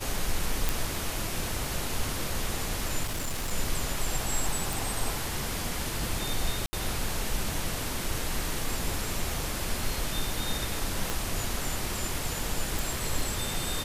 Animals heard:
Golden-crowned Kinglet, Mountain Chickadee